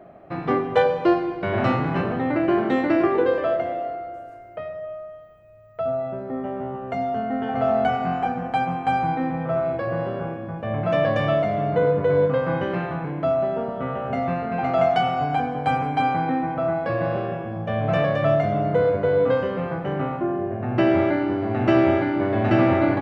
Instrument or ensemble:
solo piano